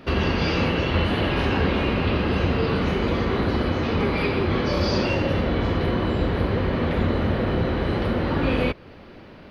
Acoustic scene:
subway station